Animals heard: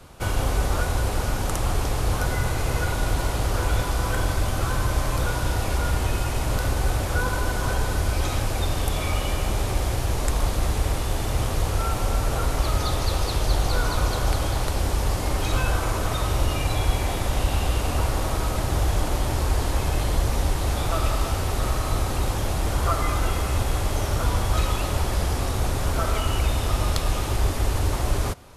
Canada Goose, Common Grackle, Swamp Sparrow, Wood Thrush